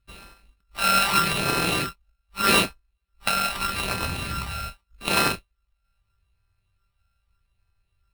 Stuffy nose
Nose, Sick, Stuffy